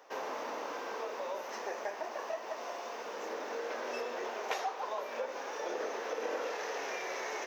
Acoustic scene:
street